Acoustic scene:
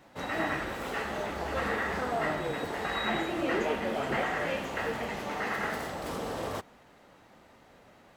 subway station